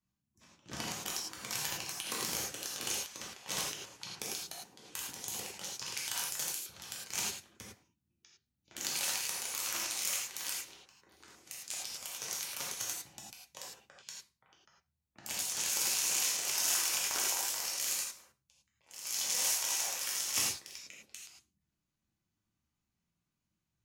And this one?
Packet handling
Handling a packet of sweets